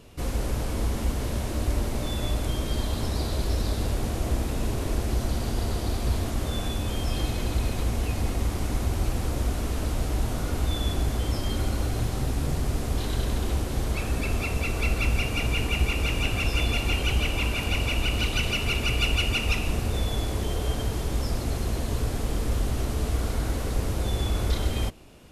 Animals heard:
Black-capped Chickadee, Northern Flicker